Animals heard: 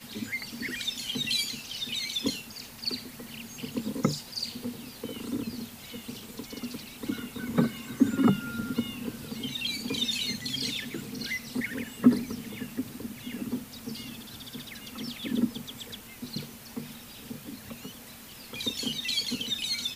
Common Bulbul, Red-fronted Barbet, Rüppell's Starling, White-headed Buffalo-Weaver